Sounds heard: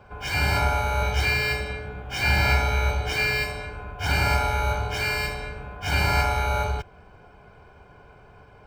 alarm